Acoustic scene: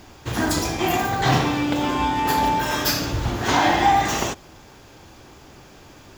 cafe